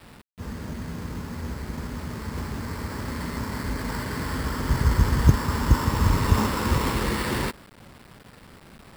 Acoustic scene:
street